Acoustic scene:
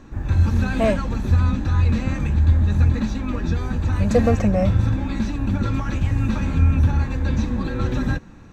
car